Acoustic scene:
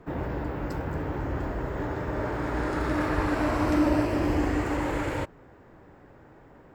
street